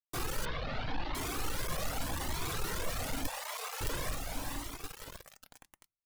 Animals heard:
Dusky Flycatcher